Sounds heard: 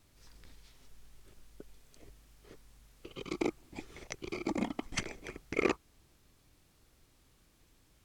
tools